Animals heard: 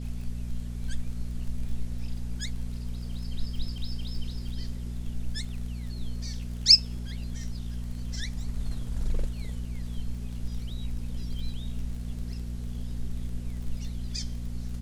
Eurasian Skylark, Hawaii Amakihi